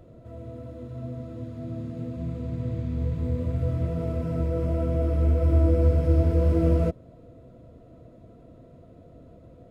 confused voices
Some ambient pad made with voices
Granular synthesis The Mangle
ambient, voices